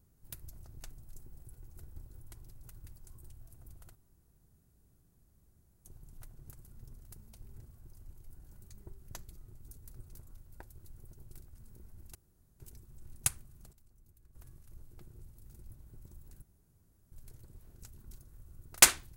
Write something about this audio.
Field recording of wood burning in my fireplace.
field-recording, fire, fire-wood